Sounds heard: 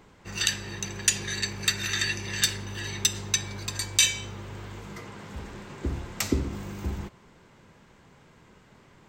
cutlery dishes, footsteps, microwave